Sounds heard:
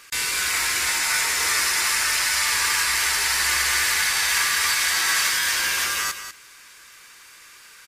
domestic sounds and home sounds